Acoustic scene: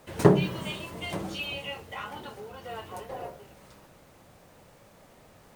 elevator